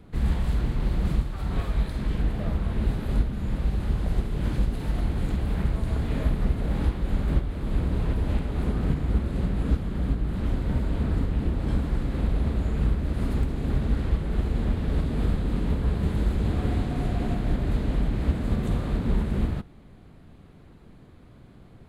Borough - Borough Market